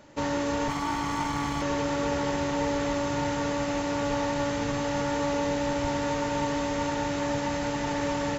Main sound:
fan